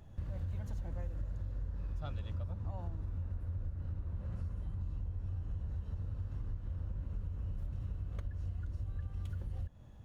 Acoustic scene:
car